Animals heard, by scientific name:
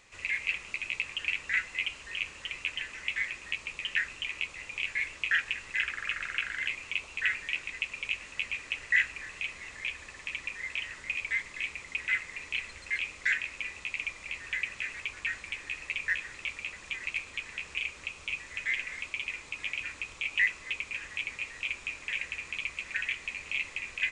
Boana bischoffi, Sphaenorhynchus surdus